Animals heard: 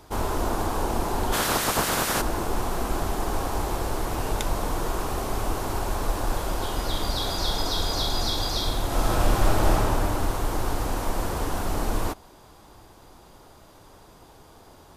Blue-headed Vireo, Ovenbird